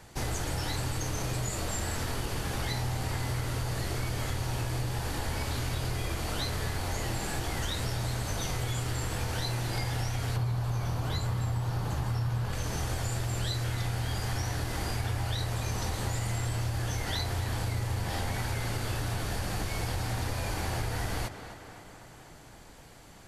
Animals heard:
Azara's Spinetail